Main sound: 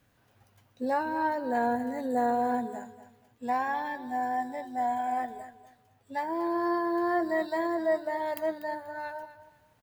sigh